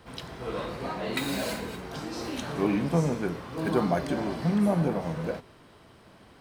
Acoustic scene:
crowded indoor